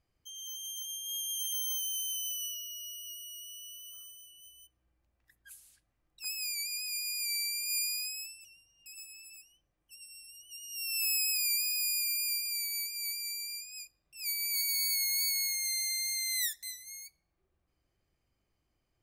sh Squeaky Balloon Air Out Multiple
The sound of air being released from a balloon, slowly, making the characteristic comical squeaking sound. Several takes. Schoeps CMC641 microphone, Sound Devices 442 mixer, Edirol R4-Pro hard disk recorder.